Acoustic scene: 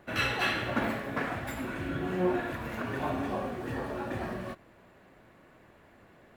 crowded indoor